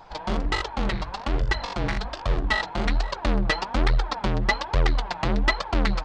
Zero Loop 4 - 120bpm
Percussion, Zero, 120bpm, Loop, Distorted